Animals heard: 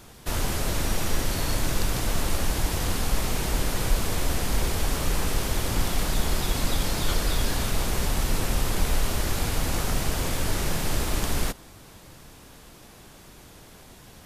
Ovenbird